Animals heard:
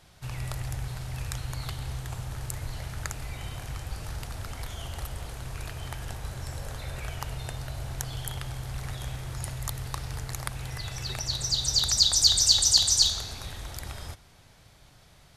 Gray Catbird, Ovenbird